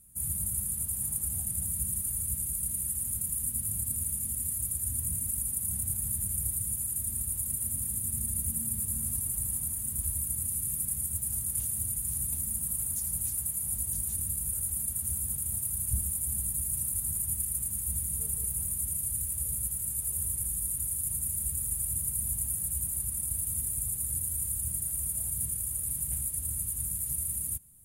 night ambient
village at night
insects, summer